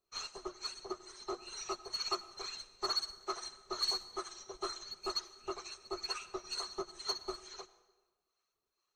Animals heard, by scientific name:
Boana albomarginata, Boana faber, Scinax alter